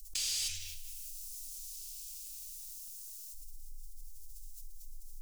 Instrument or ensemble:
frame drum